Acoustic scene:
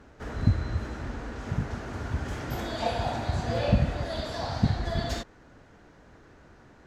subway station